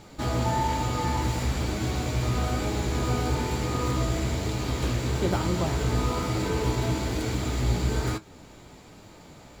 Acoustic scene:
cafe